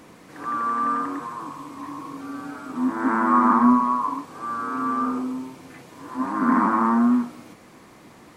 Bullfrog orchestra
a few bullfrogs singing together in a carpark in HK.
night, Rana-catesbeiana